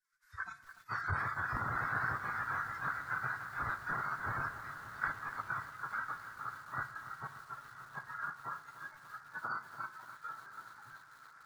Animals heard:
Red-winged Blackbird